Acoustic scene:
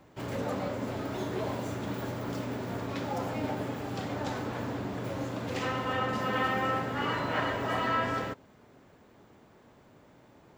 subway station